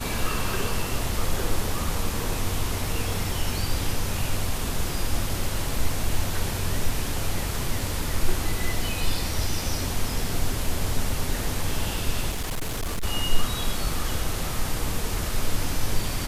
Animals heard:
American Crow, Black-throated Green Warbler, Hermit Thrush, Northern Cardinal, Northern Parula, Red-winged Blackbird, Scarlet Tanager